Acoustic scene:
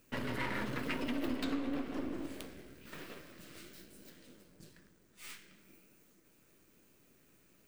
elevator